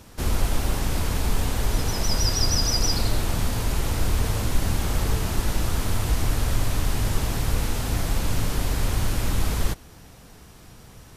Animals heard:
Yellow-rumped Warbler